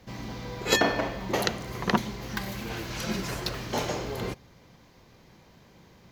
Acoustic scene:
restaurant